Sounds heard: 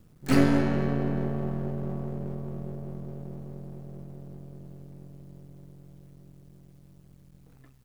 acoustic guitar, strum, guitar, plucked string instrument, musical instrument, music